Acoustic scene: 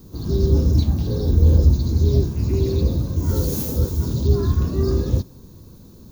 park